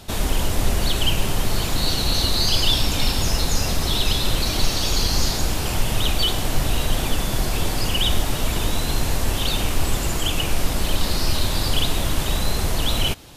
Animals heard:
Black-capped Chickadee, Black-throated Blue Warbler, Chestnut-sided Warbler, Common Yellowthroat, Eastern Wood pewee, Indigo Bunting, Red-eyed Vireo